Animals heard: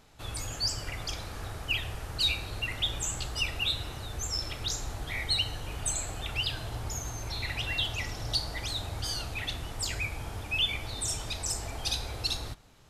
Gray Catbird